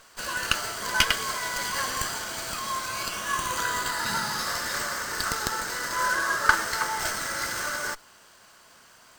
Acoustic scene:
restaurant